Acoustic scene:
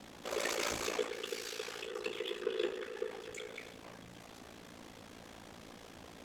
kitchen